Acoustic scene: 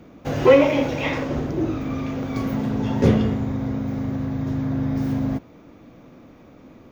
elevator